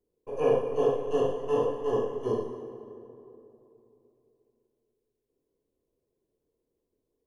A new monster laugh 2012!!!! I'm back officially!